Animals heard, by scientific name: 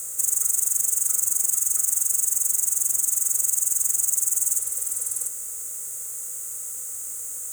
Tettigonia cantans